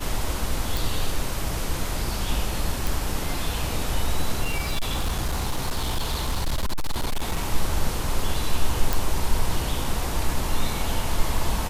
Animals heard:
Eastern Wood pewee, Ovenbird, Red-eyed Vireo, Wood Thrush